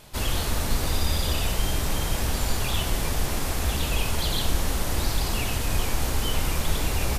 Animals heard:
American Robin, Red-eyed Vireo, Song Sparrow